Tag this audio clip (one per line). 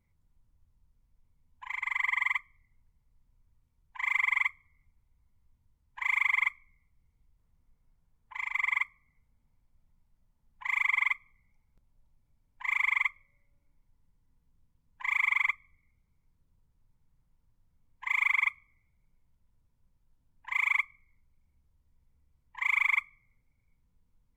ambient
croak
croaking
field-recording
frog
nature
toad